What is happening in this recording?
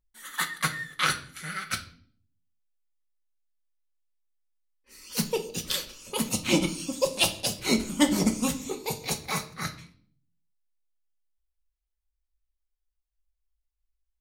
This series of evil laughs ranges from mad scientist to evil thug.